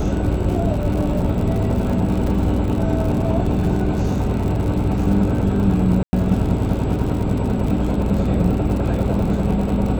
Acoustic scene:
bus